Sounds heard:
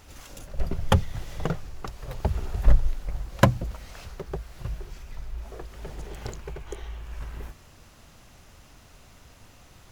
wind